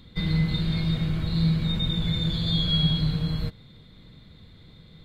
Train wheels scraping against the track as it passes by. The crossroad signal and vehicles intermittently driving by are audible.
Equipment used: Sound Professionals SP-TFB-2 In-Ear Binaural Microphones > Zoom H2